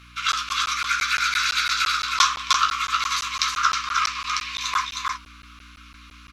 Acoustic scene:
restroom